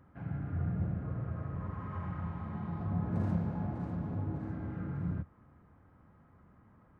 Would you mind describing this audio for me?
Little dark house soundscape
Sheet music based on spooky and dark tones. From these came the ambient sound installation vision.
Music Sheet AI generated: Payne, Christine. "MuseNet." OpenAI, 25 Apr.
and
I rewrote it
SFX conversion Edited: Adobe + FXs + Mastered
Music
Ambiance, Movie, Amb, Ghost, Strange, Night, Sound-Design, Thriller, Sci-f, Wind, Electronic, Sample, Sci-Fi, Drone, Spooky, Atmosphere, Environment, Fantasy, Eerie, Film, Sound, Horror, Dark, Creepy, Cinematic, Scary, Ambience, Ambient